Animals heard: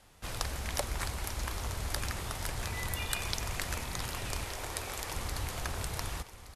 Wood Thrush